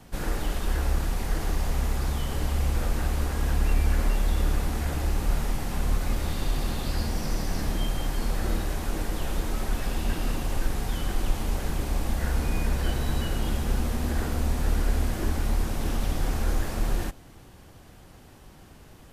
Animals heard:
Blue-headed Vireo, Hermit Thrush, Northern Parula, Red-winged Blackbird